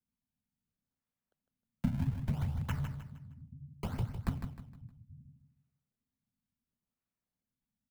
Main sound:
cough